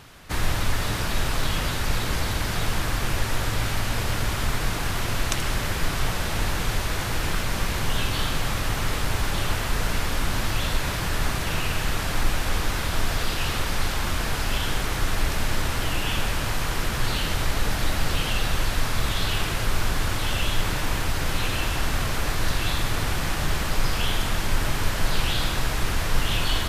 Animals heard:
Red-eyed Vireo, Unknown